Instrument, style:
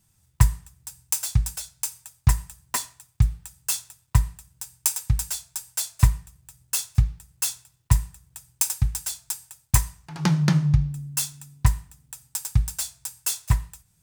drum kit, reggae